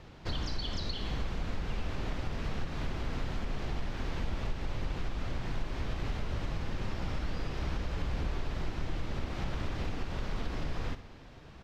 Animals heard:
Black-throated Green Warbler, Ovenbird